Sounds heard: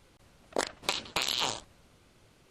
fart